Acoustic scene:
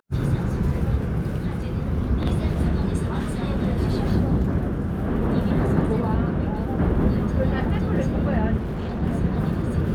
subway